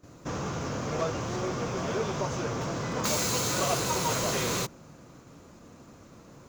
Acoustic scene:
subway